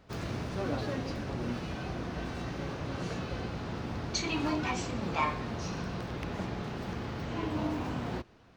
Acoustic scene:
subway